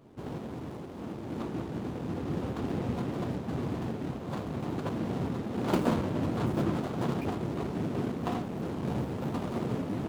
Barn Wind 004
This is a recording in a run-down old barn during a heavy windstorm. Lots of rattling shingles, doors, etc.
Recorded with: Sound Devices 702T, Sanken CS-1e
storm, door, rattle, shake, wood, barn, gust, gate, country, wind